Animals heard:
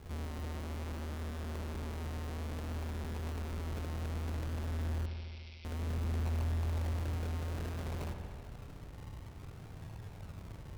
Gray Catbird